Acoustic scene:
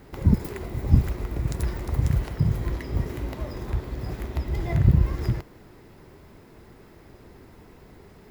residential area